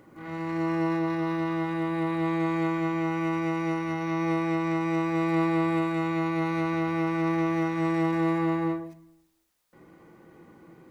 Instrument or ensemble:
cello